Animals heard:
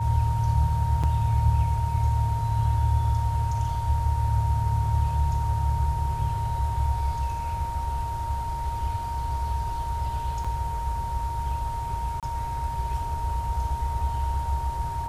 unidentified bird